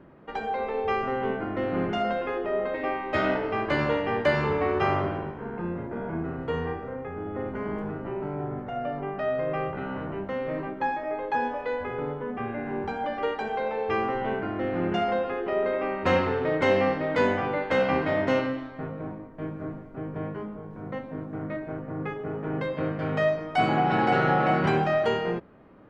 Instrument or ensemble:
solo piano